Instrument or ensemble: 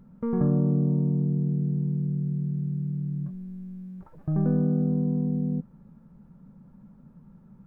electric guitar